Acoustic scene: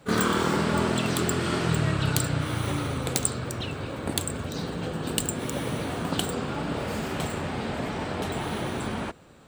residential area